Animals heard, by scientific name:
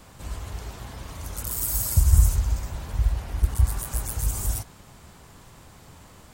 Chorthippus dorsatus